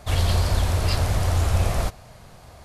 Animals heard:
Common Yellowthroat, Red-winged Blackbird